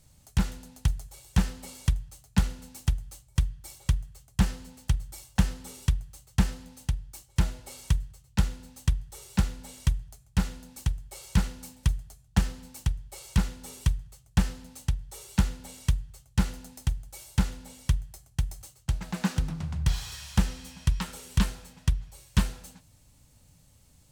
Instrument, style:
drum kit, dance